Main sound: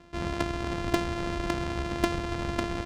valve